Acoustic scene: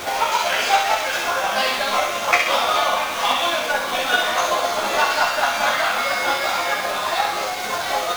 restaurant